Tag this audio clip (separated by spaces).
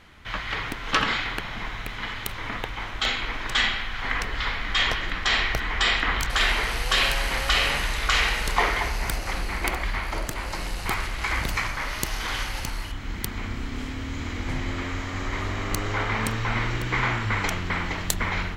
construction work tools